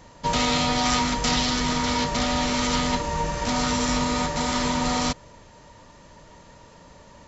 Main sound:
slide rail